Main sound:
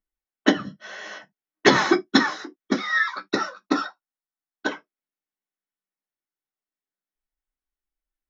cough